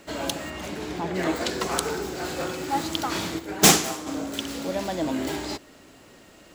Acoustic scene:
restaurant